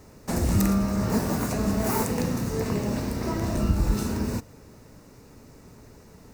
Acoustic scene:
cafe